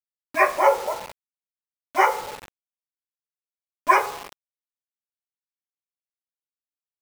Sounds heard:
dog, domestic animals and pets, animal